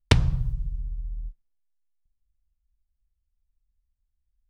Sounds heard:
bass drum, drum, percussion, musical instrument, music